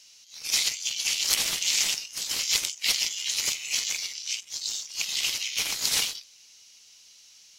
delphis FOLIE 2
crisp, crunch, fx, paper